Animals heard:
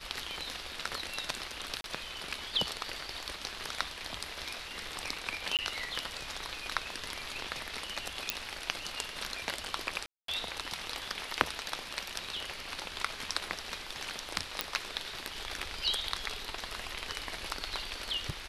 Iiwi, Red-billed Leiothrix